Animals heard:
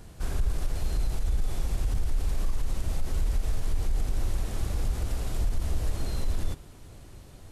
Black-capped Chickadee, Red-bellied Woodpecker